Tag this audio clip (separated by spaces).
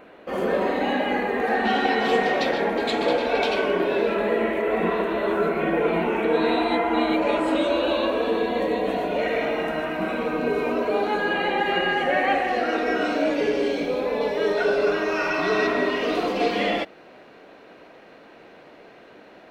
singing chaos field-recording flamenco noise vocal